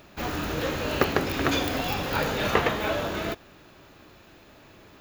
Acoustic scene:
restaurant